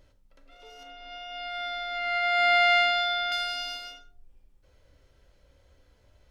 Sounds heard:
bowed string instrument, musical instrument, music